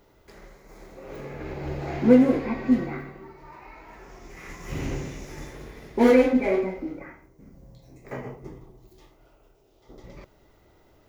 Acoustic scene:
elevator